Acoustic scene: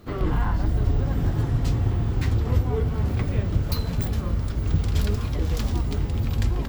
bus